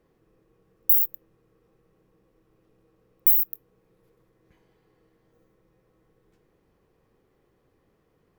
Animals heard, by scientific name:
Isophya obtusa